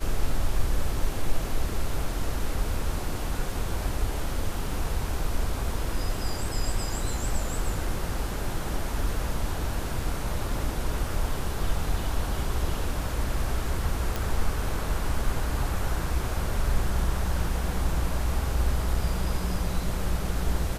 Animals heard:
Black-and-white Warbler, Black-throated Green Warbler